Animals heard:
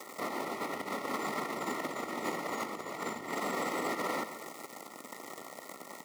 Golden-crowned Kinglet